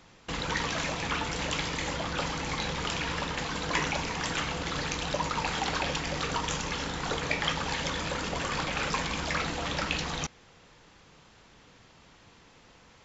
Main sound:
pump